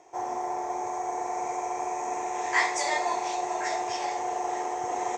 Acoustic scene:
subway